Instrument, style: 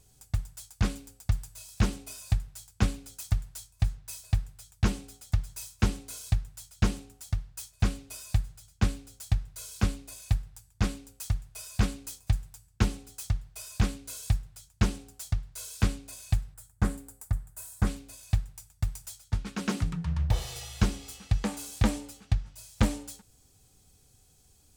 drum kit, dance